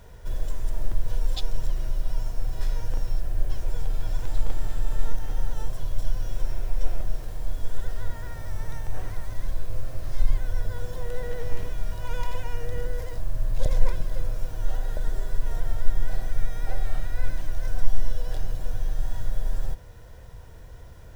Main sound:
mosquito